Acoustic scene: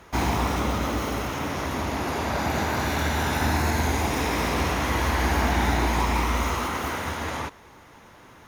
street